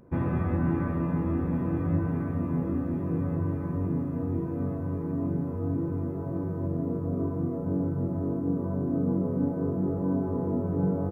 Mellow drone that began life as a piano piece
Ambient, Experimental, Noise